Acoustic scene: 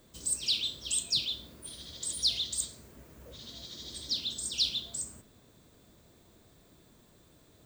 park